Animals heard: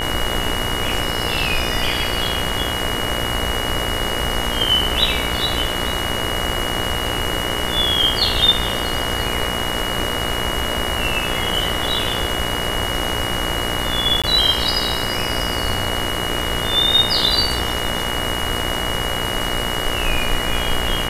Hermit Thrush, Orange-crowned Warbler